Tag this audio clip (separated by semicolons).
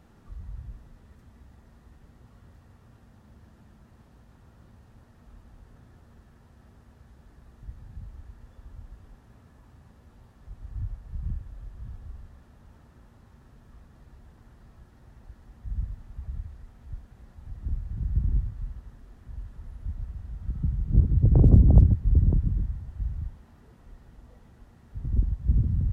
jungle; marsh; pond; swamp; toads